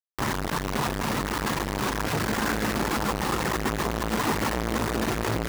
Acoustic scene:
street